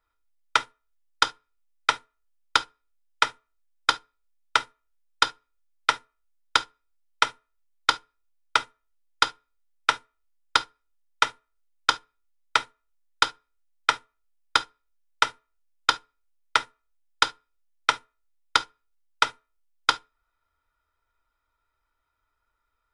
Wittner 90 BPM
Wooden Wittner metronome at 90 BPM, approx 1 minute duration.
90-bpm, tick-tock